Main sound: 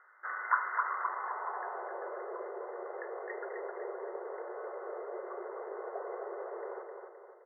pump